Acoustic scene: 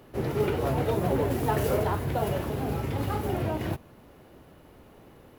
crowded indoor